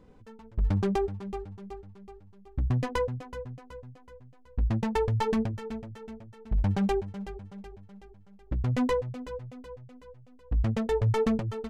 Loop Electro
This sound was made with Fl Studio, simple and nice to cover some drums.
FX, Loop, EDM, House, Electro, Dance, Minimal